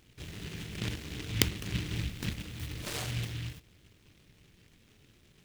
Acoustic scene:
elevator